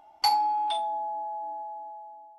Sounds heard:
doorbell, door, domestic sounds and home sounds, alarm